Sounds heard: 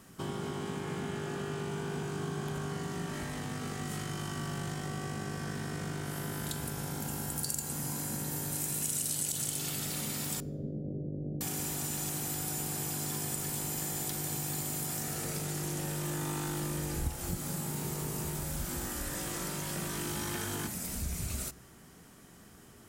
coffee machine, microwave, running water